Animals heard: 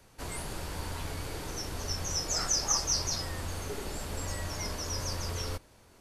Slate-throated Redstart